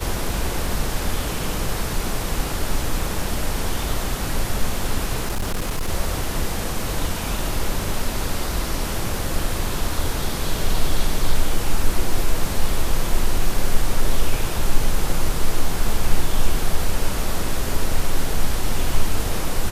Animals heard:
Black-throated Blue Warbler, Ovenbird